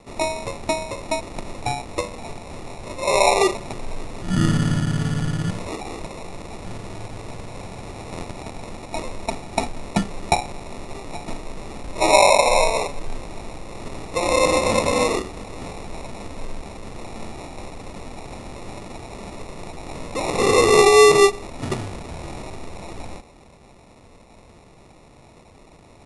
Raw recording of violin doodling recorded with the built in crappy microphones on an HP laptop.